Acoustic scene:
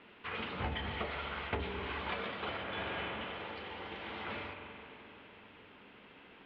kitchen